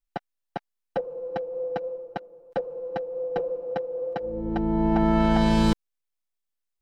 A fun "whooshy" intro from a project never finished. Clocked around 150 BPM. Old project, not sure what that chord is and the end of the intro :)